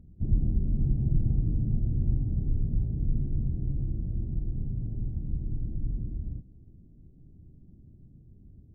Large Spaceship Flyby 001
Sound effect resembling the passing by of a large object. Created using granular synthesis in Cubase 7.
Ambient, Spaceship